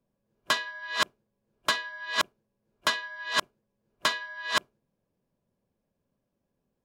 RIVIERE Anna 2017-2018- Weird sound
To produce this sound, I recorded myself taping on a metallic object. Then I reduced the ambient noise and I decided to conserve a little piece of the sound. I first worked on this piece of sound by reducing the ambient noise. Then I duplicated this sound.
For the first sound I added an effect of reverb and a fade in at the beginning. For the other I added an effect of invert. By doing this I obtained a very weird sound that I worked on modifying its speed, tempo and pitch to create a sort of resonance.
So I decided to associate both sounds and to create a rhythm. After a mix and render I copied the sound several times.
Descriptif : Continu tonique (N) et une sorte de continu complexe (X) inversé.
Masse : Il s’agit de sons cannelés puisqu'on a un mélange de continu tonique et complexe.
Grain : Le son n’est ni rauque ni complètement lisse. Il y a un effet de résonance et de tonicité qui rend le son presque éclatant.
metallic, percussive, hit, metal, resonant